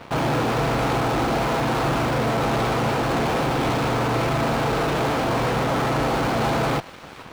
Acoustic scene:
elevator